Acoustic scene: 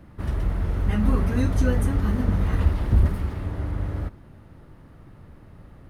bus